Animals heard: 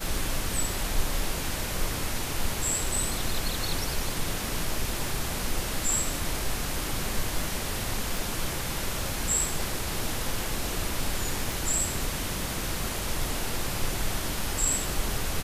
Golden-crowned Kinglet, Red-breasted Nuthatch, Yellow-rumped Warbler